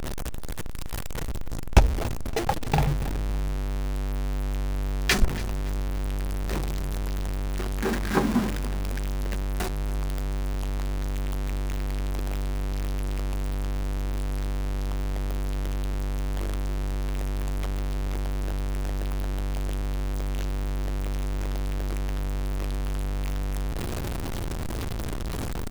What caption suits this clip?
How does it sound inside a closed refrigerator? My Zoom H2 found out!